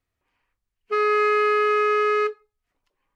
Sax Baritone - G#3
Part of the Good-sounds dataset of monophonic instrumental sounds.
instrument::sax_baritone
note::G#
octave::3
midi note::44
good-sounds-id::5271
sax, good-sounds, multisample, Gsharp3, baritone, neumann-U87, single-note